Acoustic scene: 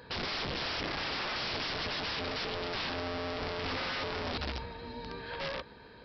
car